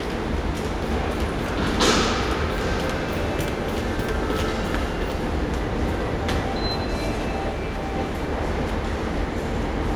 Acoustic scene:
subway station